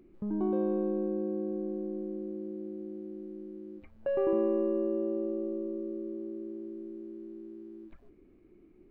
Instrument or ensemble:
electric guitar